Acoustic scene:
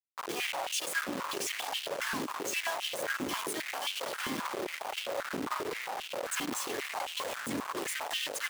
car